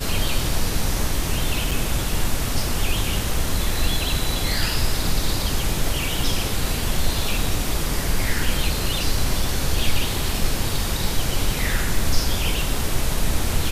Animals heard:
Black-throated Blue Warbler, Red-eyed Vireo, Winter Wren